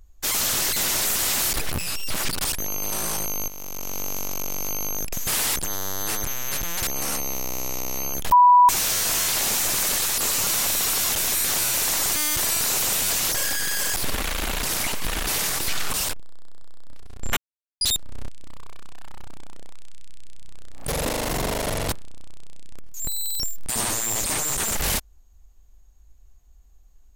Audio glitching noise sample
Mono noise. Was made by processing raw data in the wrong format.
Glitch, Noise, Computer